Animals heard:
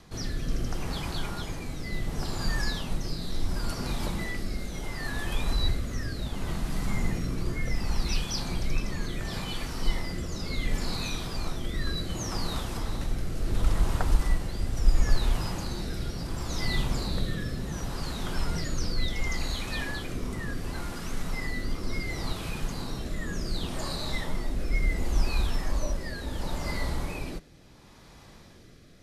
Yellow-backed Oriole